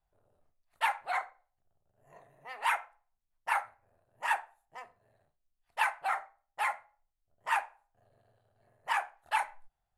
Dog Shih Tzu Bark Series 02
Shih Tzu dog, barking
Bark, Barking, Shih-Tzu, Animal, Dog